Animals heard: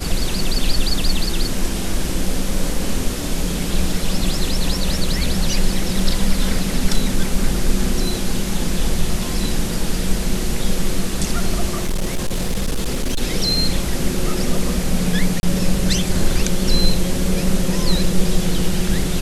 Hawaii Amakihi, Warbling White-eye